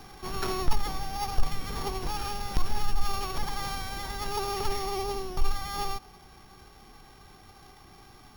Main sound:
mosquito